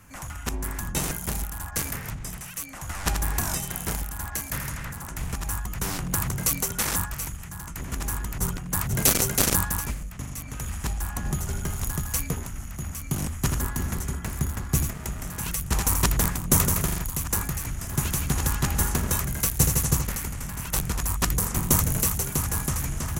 Sunny Cities and who they remind me off that I have been too in the past 5 years. Ambient Backgrounds and Processed to a T.
distorted, glitch, paste, atmospheres, rework, clip, ambient, backgrounds, saturated